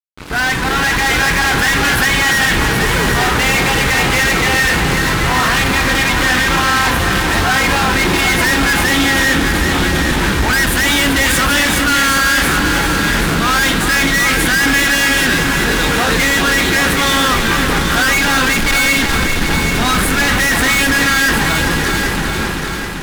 0393 Watch seller
Watch seller in japanese, sweeper, people walking and talking. Subway. Music in the background.
20120807
seller, japanese, sweeper